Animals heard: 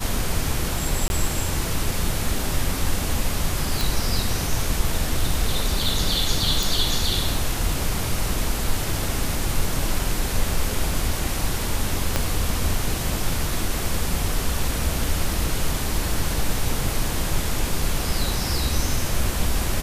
Black-throated Blue Warbler, Golden-crowned Kinglet, Ovenbird